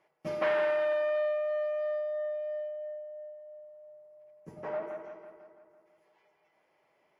The file name itself is labeled with the preset I used.
Original Clip > Trash 2.